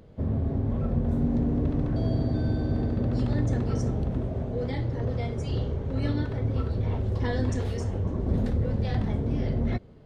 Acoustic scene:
bus